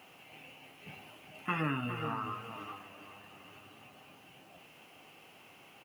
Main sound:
sigh